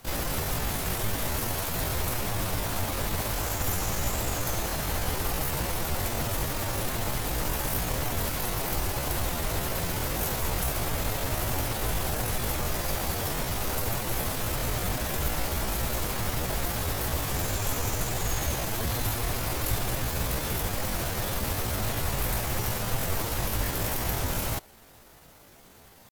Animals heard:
Orange-crowned Warbler